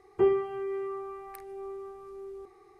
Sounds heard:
piano, keyboard (musical), musical instrument, music